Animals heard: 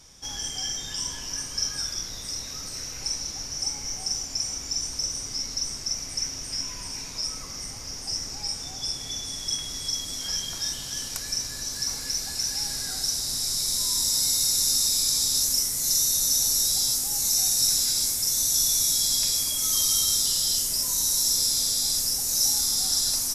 Amazonian Grosbeak, Buff-breasted Wren, Hauxwell's Thrush, Olivaceous Woodcreeper, Plain-winged Antshrike, Ruddy Pigeon, Screaming Piha, Thrush-like Wren, White-throated Toucan